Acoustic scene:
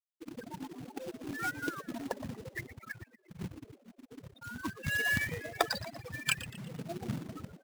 park